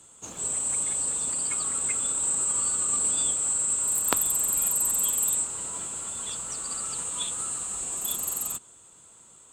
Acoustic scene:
park